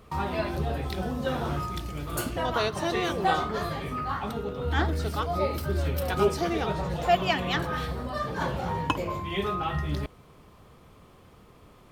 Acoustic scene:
crowded indoor